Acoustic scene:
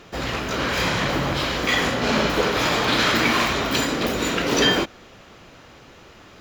restaurant